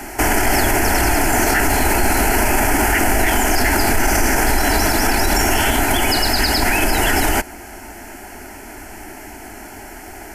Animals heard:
Fox Sparrow, Green-tailed Towhee, MacGillivray's Warbler, Steller's Jay